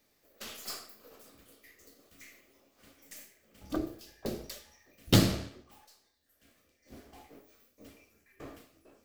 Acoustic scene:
restroom